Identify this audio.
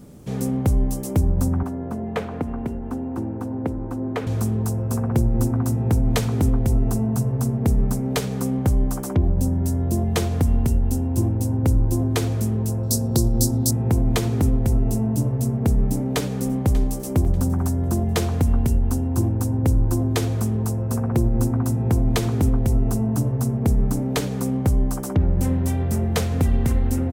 A blend of trap drums and ambient music at a 120bpm.
Staccato strings and female vocals join later